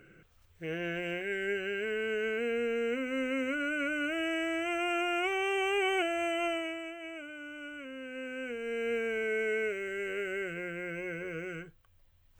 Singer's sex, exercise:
male, scales